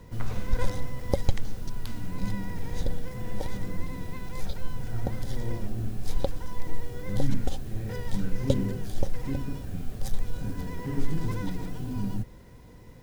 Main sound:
mosquito